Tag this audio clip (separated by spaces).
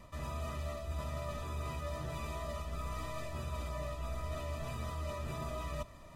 psycho attack scare dramatic stab jump-out startle film cinematic movie-surprise horror stabbing-music strings jump jump-scare